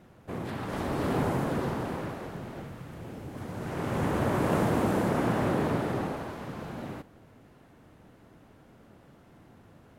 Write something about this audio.
Sea Waves Myrtos Greece
sea, field-recording, waves